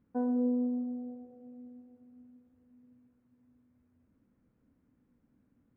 single string plucked medium-loud with finger, allowed to decay. this is string 14 of 23, pitch B3 (247 Hz).